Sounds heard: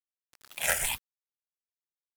tearing